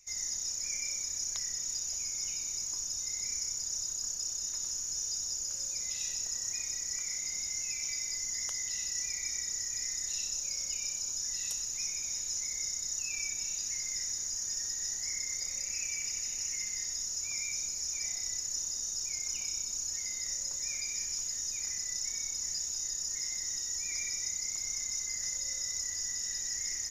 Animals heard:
Goeldi's Antbird, Gray-fronted Dove, Hauxwell's Thrush, Plumbeous Antbird, Rufous-fronted Antthrush